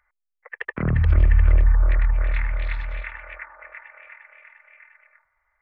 Galactic Fracture FX
Weird sound using Camel Audio Alchemy's granulizer
Sci-Fi, Space, Weird